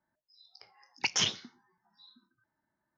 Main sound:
sneeze